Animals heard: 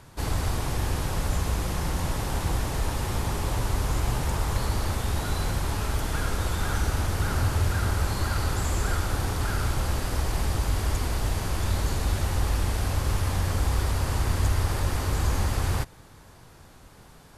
American Crow